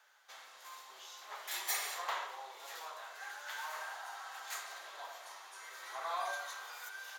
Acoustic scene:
restaurant